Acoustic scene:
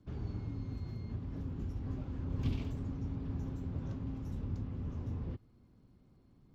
bus